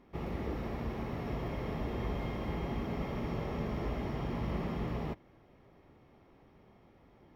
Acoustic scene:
subway station